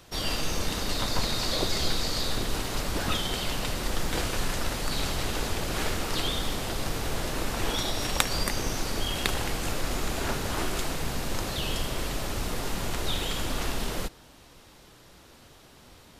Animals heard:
Black-throated Green Warbler, Ovenbird, Red-eyed Vireo